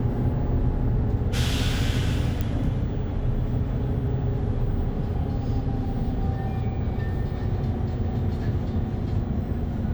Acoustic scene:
bus